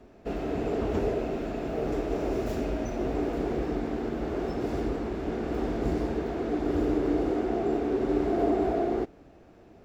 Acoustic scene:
subway